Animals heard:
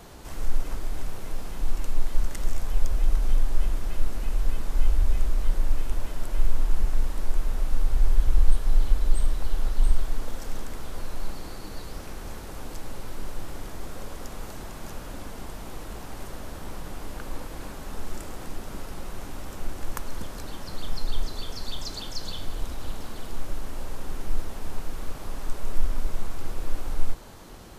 Black-throated Blue Warbler, Ovenbird, Red-breasted Nuthatch